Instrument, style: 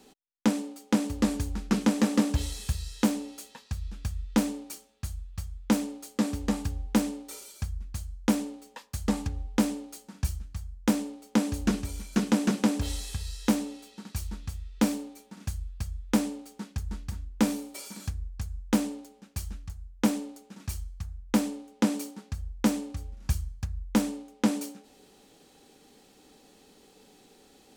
drum kit, funk